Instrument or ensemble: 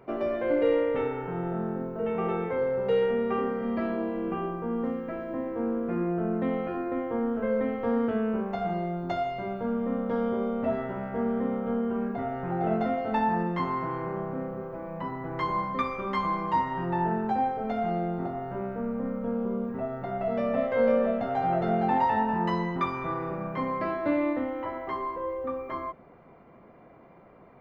solo piano